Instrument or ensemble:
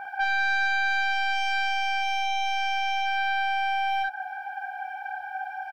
oboe